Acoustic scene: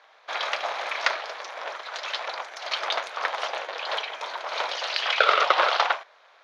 kitchen